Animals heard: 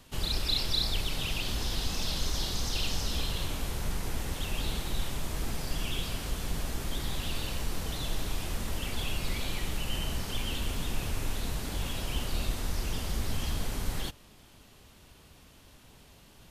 Mourning Warbler, Ovenbird, Red-eyed Vireo, Rose-breasted Grosbeak